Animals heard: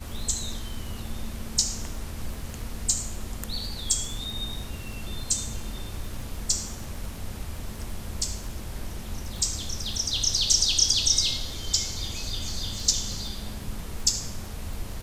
Eastern Chipmunk, Eastern Wood pewee, Hermit Thrush, Ovenbird